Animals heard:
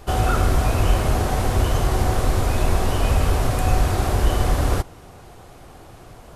American Crow